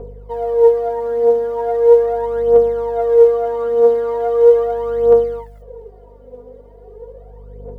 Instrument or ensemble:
bassoon